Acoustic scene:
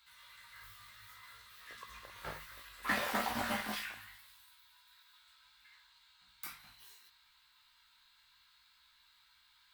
restroom